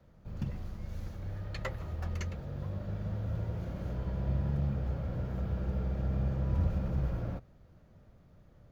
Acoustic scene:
car